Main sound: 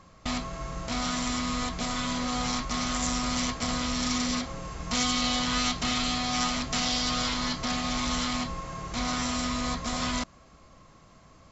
slide rail